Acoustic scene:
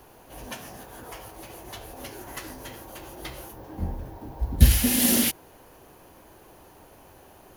kitchen